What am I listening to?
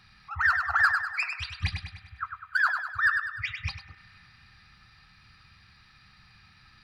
First I've scratch a piece of plastic with my fingernail.
Next I modify it: - remove the noise
- add echo
What's more I multiply these sample by 2.